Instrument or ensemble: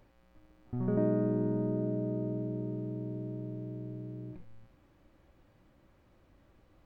electric guitar